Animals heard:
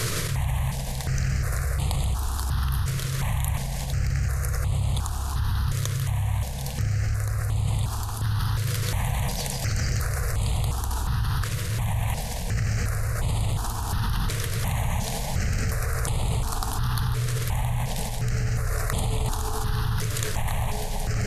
Blue-winged Warbler, Ovenbird